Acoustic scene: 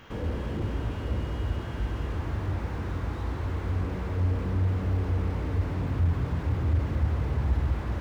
residential area